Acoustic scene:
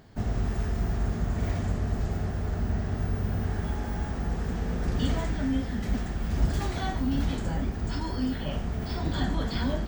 bus